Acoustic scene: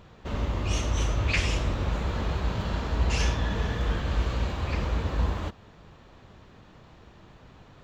park